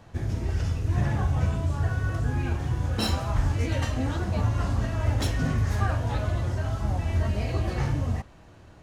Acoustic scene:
restaurant